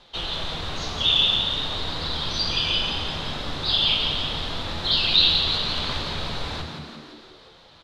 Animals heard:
Black-throated Blue Warbler, Red-eyed Vireo